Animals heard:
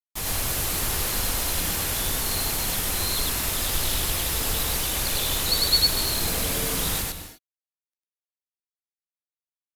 Eurasian Skylark